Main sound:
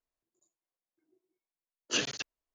sneeze